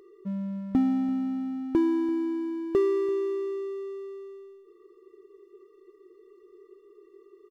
4-tone chime UP
A simple and short 4-tone chime going up.